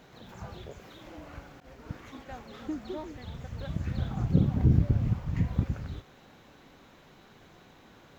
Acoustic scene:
park